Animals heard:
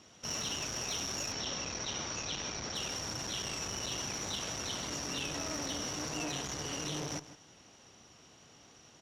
Kikuyu White-eye, Yellow-whiskered Greenbul